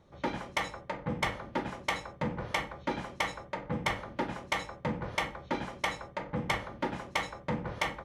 natural sounds recorded with tascam dr 05 and rework with adobe audition,recycle,soundforge 7 and fl studio
beat, breakbeat, drumloops, drums, indus